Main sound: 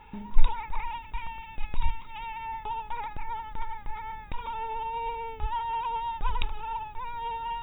mosquito